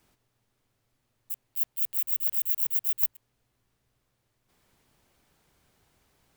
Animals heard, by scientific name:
Phaneroptera falcata